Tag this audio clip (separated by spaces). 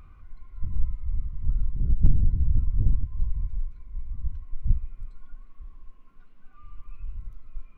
quiberon wind